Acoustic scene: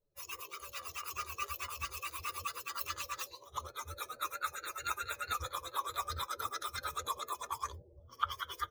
restroom